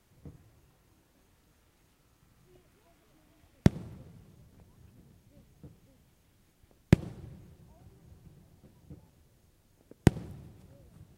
Fireworks recorded from an empty lot at ground level with laptop and USB microphone.